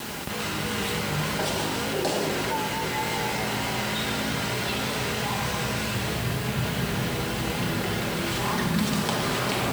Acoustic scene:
elevator